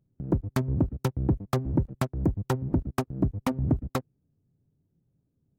Groove 8-Audio
Made in Ableton with various synths and effects. groove synth fat layer beat phat 124bpm